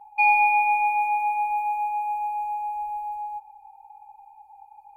Small vietnamese sound bowl. Lots of beating waves and gritty sound in the tail.